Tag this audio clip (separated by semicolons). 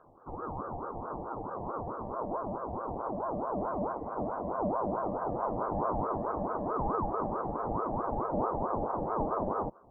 dreamy; multisample; soundscape; artificial; ambient; evolving; drone; pad; smooth